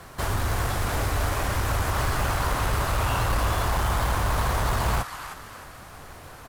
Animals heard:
American Goldfinch, Black-capped Chickadee, Great Crested Flycatcher